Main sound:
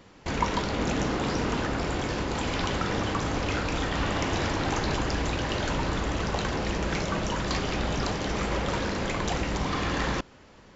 pump